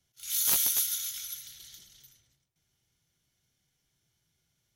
JinglingBells Wreath 02
a wreath of small metal bells jingling
jingle, jingling, bells